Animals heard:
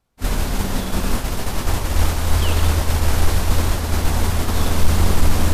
Blue-headed Vireo